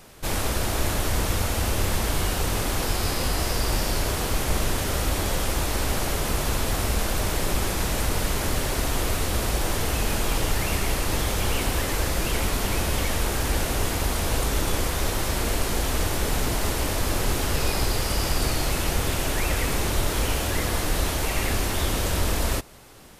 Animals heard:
Black-headed Grosbeak, Orange-crowned Warbler